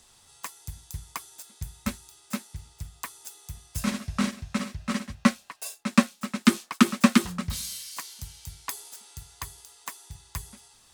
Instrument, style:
drum kit, latin